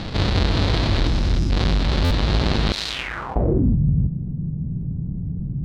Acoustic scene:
street